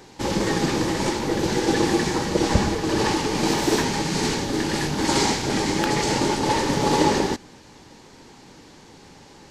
Milkmaids (lecheras)
La gente vuelve con las lecheras vacias hacia la granja en Viscri.
People return with empty milkmaids towards the farm in Viscri.
milkmaids, Romania, town, village, Viscri